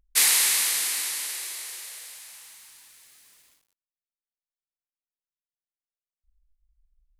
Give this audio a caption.
White noise boom
boom, crash, noise, white